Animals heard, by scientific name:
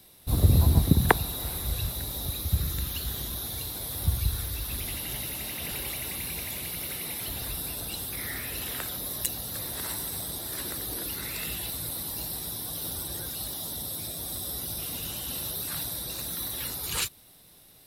Psaltoda plaga